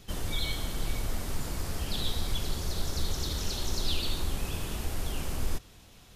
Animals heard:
Blue-headed Vireo, Hermit Thrush, Ovenbird, Red-eyed Vireo